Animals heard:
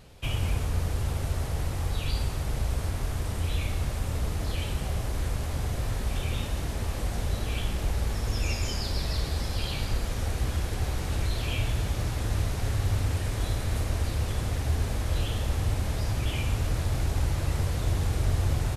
Red-eyed Vireo, Yellow Warbler